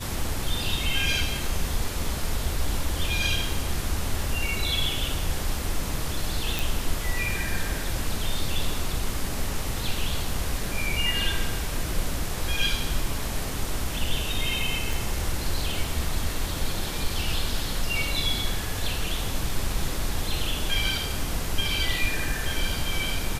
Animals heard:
Blue Jay, Ovenbird, Red-eyed Vireo, Wood Thrush